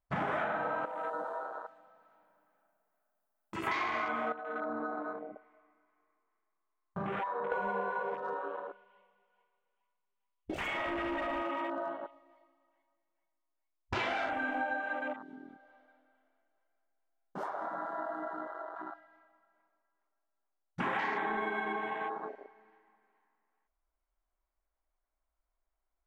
Small poofs of flux
A sound when some magics goes totally wrong and down the drain in a gigantic epic failure. The consequence is that bad things starts to appear in the world like taint or flux. Those who've been playing FTB knows what I'm talking about.